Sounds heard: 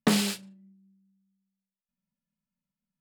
snare drum, drum, percussion, musical instrument, music